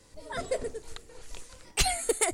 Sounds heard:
cough, respiratory sounds